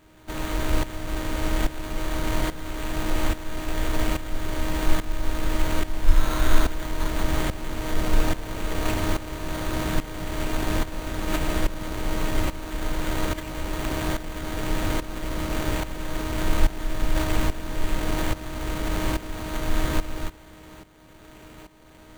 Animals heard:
Erckel's Francolin, Hawaii Amakihi, House Finch, Warbling White-eye